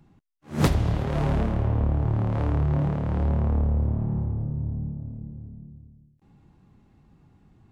Big cinematic hit as requested by user werty12435.
Big, Huge, Effect, Hit, Dark, Impact, Sfx, Synth, Scifi, Cinematic